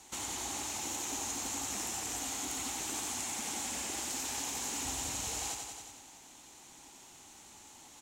Fountain Atmosphere
Sound of a fountain flowing
Atmosphere, Fountain, Water